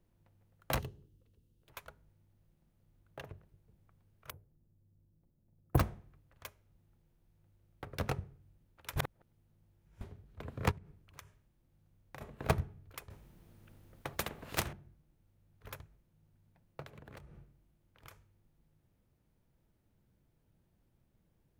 Telephone hang off in different ways
hang-off, phone, telephone